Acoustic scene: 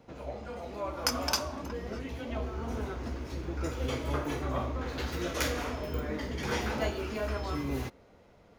restaurant